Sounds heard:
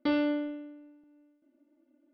piano, keyboard (musical), musical instrument, music